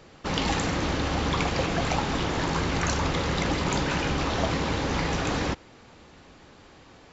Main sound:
pump